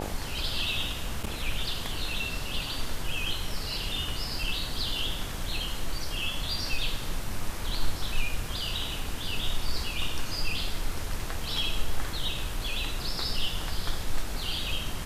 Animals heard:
Red-eyed Vireo